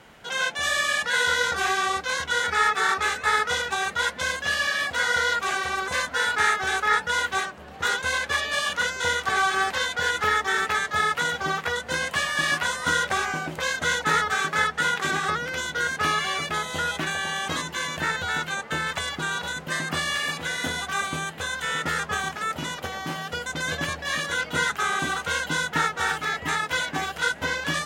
gralles el gegant del pi